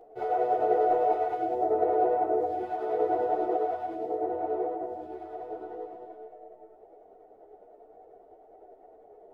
pulse pad
8 Pulse waves in different frequencies, useless sound experiment